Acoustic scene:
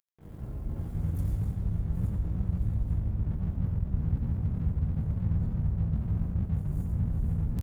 car